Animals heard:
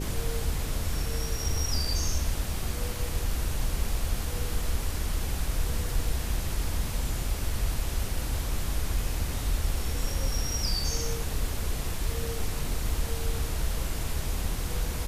Black-throated Green Warbler